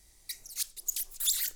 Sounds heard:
squeak